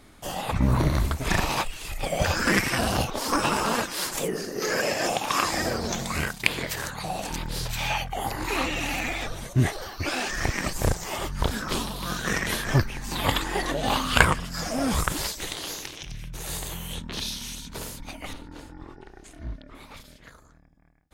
Monster Groans, Grunts, Slobbers
Several monsters/zombies grunting, moaning, salivating, and growling. Created using processed/ effected vocalizations.
grunt, moan, slobber, zombie